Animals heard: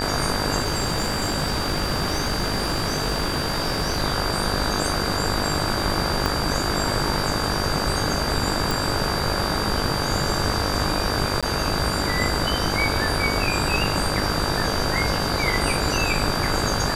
Steely-vented Hummingbird, Yellow-backed Oriole